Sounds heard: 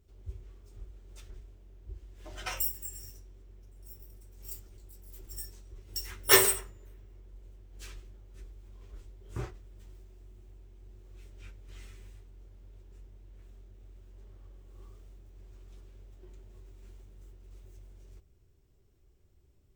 footsteps, keychain